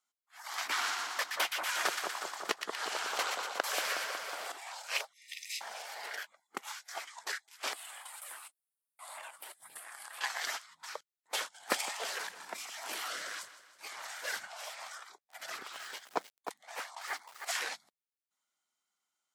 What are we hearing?
189230 starvolt shuffling-3-front (EDITED LOUD VERSION)
shuffling, foot-scrapes, concrete-scrapes, shoe-scuffs